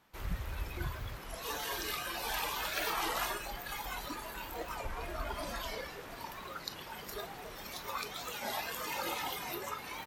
Windy lake, small waves crashing on shore
lake, summer-night-lake, summer, water, windy-lake, Waves